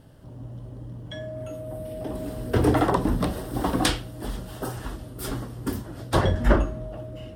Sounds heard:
bell ringing, footsteps